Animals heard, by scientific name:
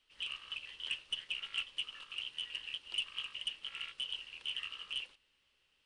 Scinax perereca, Sphaenorhynchus surdus